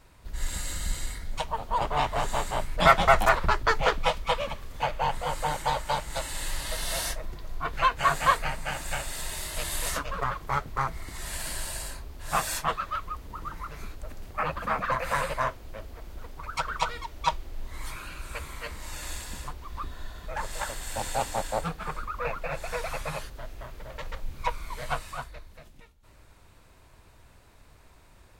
Hanhet kaakattavat / Geese honking
Pieni parvi hanhia kaakattaa ja sähisee vilkkaasti.
Paikka/Place: Suomi / Finland / Siuntio
Aika/Date: 10.08.1995